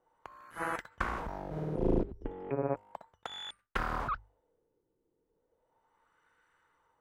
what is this
BuzzBeats 120bpm05 LoopCache AbstractPercussion
Abstract Percussion Loop made from field recorded found sounds
Percussion, Loop